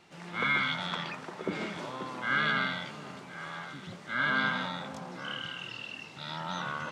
Gnous-En nombre+amb
A lot of wildebeests during their migration in Tanzania recorded on DAT (Tascam DAP-1) with a Sennheiser ME66 by G de Courtivron.
tanzania, africa, gnu, wilbeest